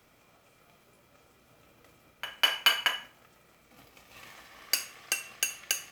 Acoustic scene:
kitchen